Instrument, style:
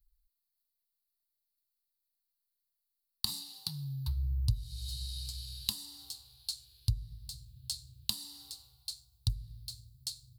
drum kit, rock